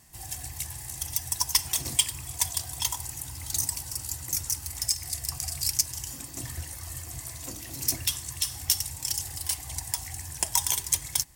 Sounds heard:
cutlery dishes, running water